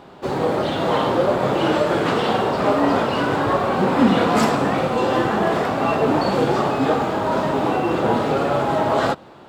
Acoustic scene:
crowded indoor